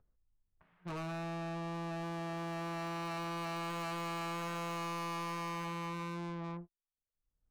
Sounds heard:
trumpet, brass instrument, musical instrument, music